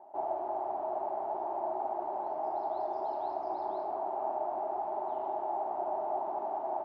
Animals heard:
Common Yellowthroat, Red-eyed Vireo